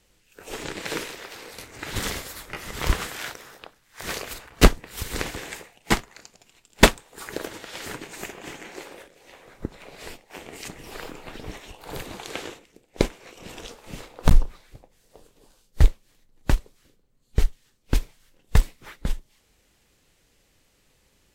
me playing with and unzipping a woven nylon bag(at least i think its nylon). i unzip and zip the bag a few times in this sound. this was recorded at my desk.